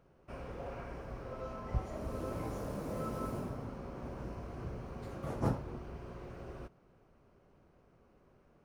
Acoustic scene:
subway